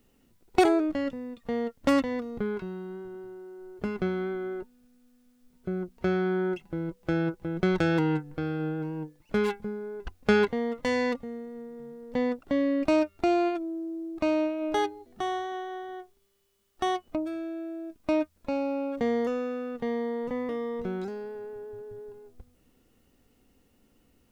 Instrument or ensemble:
acoustic guitar